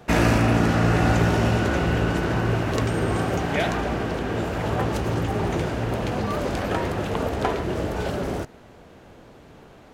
Recording at the Spui in Amsterdam